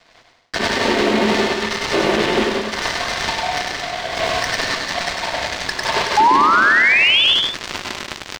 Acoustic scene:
restroom